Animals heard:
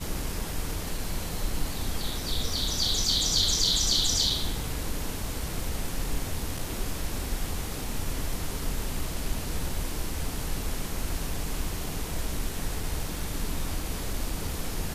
Ovenbird, Winter Wren